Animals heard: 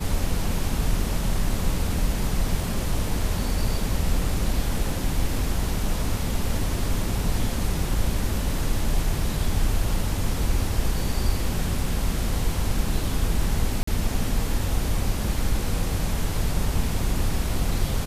Black-throated Green Warbler, Red-eyed Vireo